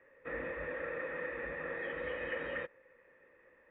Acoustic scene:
park